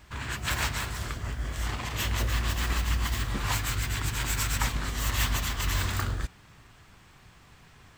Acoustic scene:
kitchen